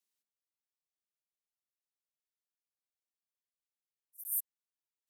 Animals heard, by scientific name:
Synephippius obvius